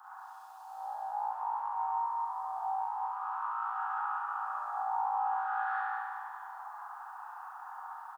bass swell long 01 16bitmono 154bpm
This is a sample of me playing my 1976 Fender Jazz bass through a bunch of analog pedals.